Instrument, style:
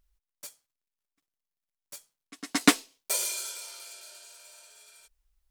drum kit, country